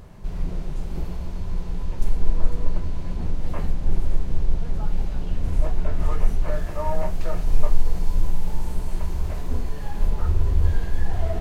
Interior MTA subway train ambience during ride